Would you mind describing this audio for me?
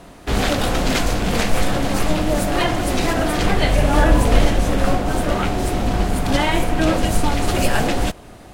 The pedestrian street in town with shops on both sides in a winterevening.
people, walking, talking, pedestrian, street